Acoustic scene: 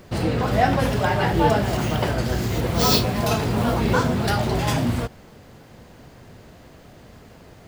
restaurant